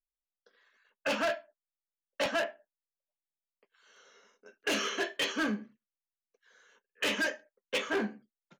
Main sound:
cough